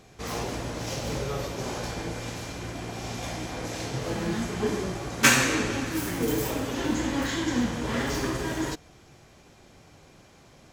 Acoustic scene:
subway station